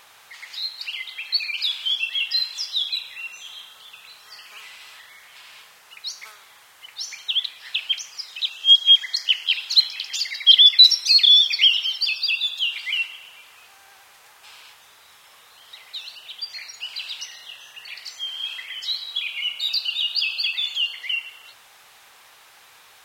Suburban Forest Birds
The sound of birds singing in springtime in a suburban forest. It was recorded with the internal microphones of Sony PCM-D100 and then filtered to remove low-frequency rumble.
ambience, field-recording, birdsong, nature, spring, suburban, ambiance, birds, bird, forest